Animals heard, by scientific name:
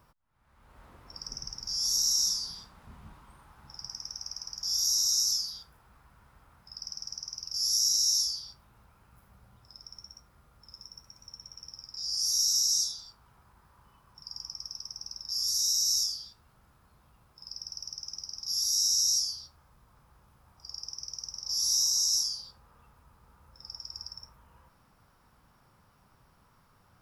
Magicicada cassini